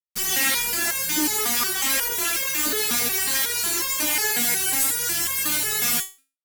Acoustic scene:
restroom